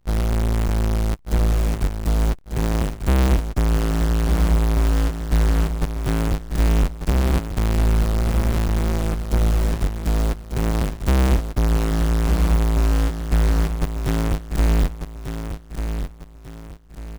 SCHMETTER BASS
dubstep, low, Wobbles, effect, sub, wobble, bass, edm, LFO, free-bass, Dub